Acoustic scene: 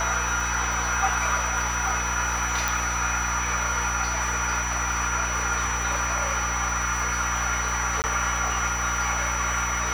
restroom